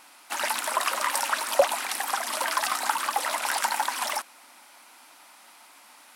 1003 - stream loop2
Stereo loopable recording of a small trickling stream. Recorded with a pair of crown "soundgrabber II's" taped to the sides of a cardboard box for stereo imaging similar to that of a human head. Rolled off low frequency rumble from nearby auto traffic.